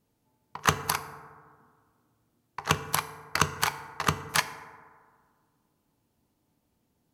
es-stamp
self inking stamp